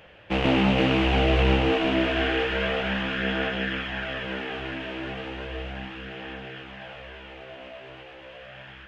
Big full pad sound. Nice filtering. All done on my Virus TI. Sequencing done within Cubase 5, audio editing within Wavelab 6.